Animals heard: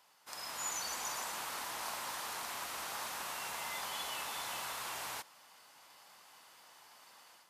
Hermit Thrush